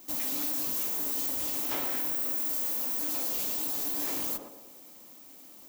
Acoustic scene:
restroom